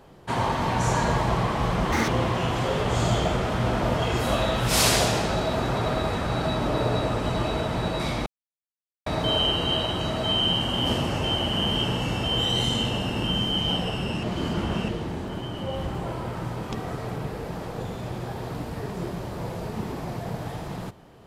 city noise subway station
Some city noise recorded in a not very busy subway station in Shenzhen, China.
automatic-door, broadcast, city-noise, field-recording, subway, train